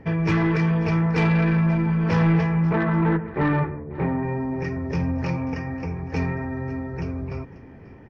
I am creator of this piece. Me playing on my Gibson Les Paul electric guitar. I made this so it can be looped and played repeatedly.
electric-guitar, free, guitar, music, original-music, streaming, video-game, video-music